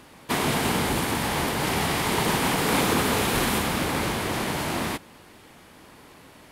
Taken with Zoom H2N, the beaches of Cyprus
beach, coast, ocean, sea, seaside, shore, water, wave, waves